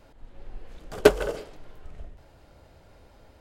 A longobard hitting the ground in the Guttenberg square outside the bar.